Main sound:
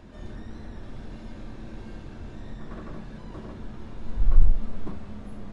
bus